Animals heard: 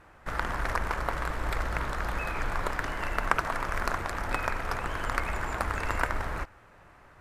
American Robin, Blackburnian Warbler